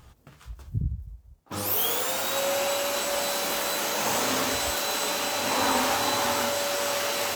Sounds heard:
footsteps, vacuum cleaner